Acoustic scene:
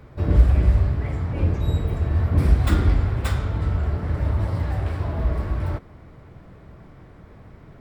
subway station